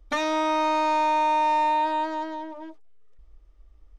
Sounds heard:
wind instrument and woodwind instrument, musical instrument, music